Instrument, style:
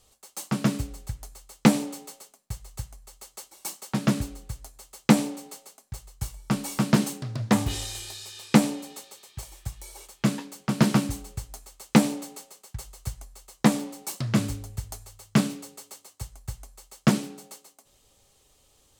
drum kit, rock